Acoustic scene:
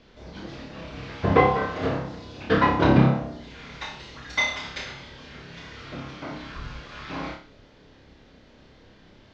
kitchen